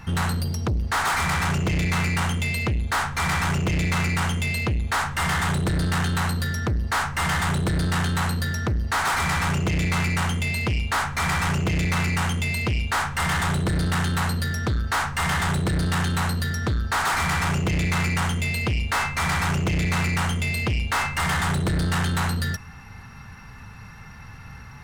Different game loop for level 5 'ภูเขาไฟหิมะ' Hỏa Tuyết Sơn of game Đôn Hổ (I not like first loop). Create use Garageband and World Music Jam Pak. 2021.01.24 11:14
Combine with part 2 for complete loop for RGP game: